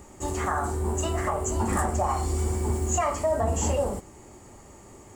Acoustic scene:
subway